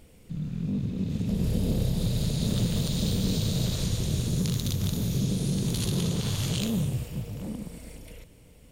This sample is a multi-track recording of myself making rumbling noises and higher pitched sounds of an earthquake-type event in my room through a AKG condenser mic.
competition, earthquake, volcano, human-sample, earth